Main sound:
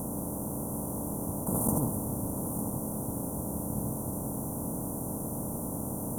sneeze